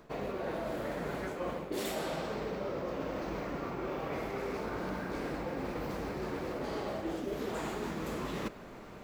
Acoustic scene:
crowded indoor